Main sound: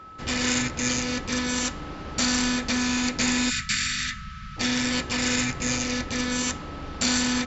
slide rail